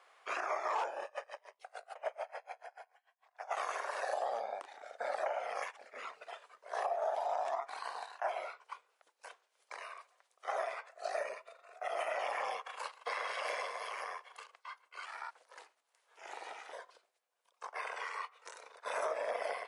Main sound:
dog bark